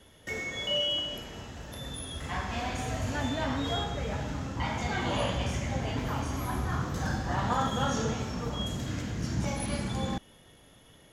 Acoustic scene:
subway station